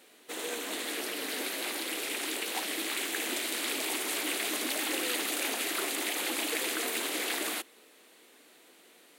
fountain.plvr
sound of water falling from a large fountain, some voices in background / agua cayendo de una fuente grande, algunas voces al fondo
binaural, field-recording, fountain, voice, water